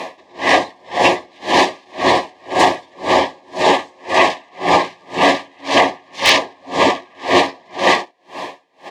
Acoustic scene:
bus